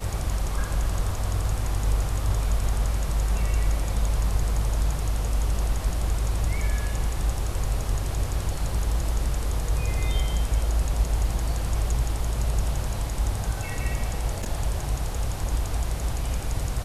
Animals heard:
Red-bellied Woodpecker, Wood Thrush